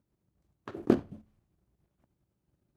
Body falling to floor 5
A body falling hard to a wood floor, natural reverberation present.
collapse, ground, falls, hit, falling, dropping, impact, drop, body, collapsing, floor, fall, collapses